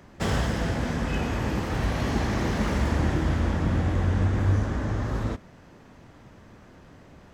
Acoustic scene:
street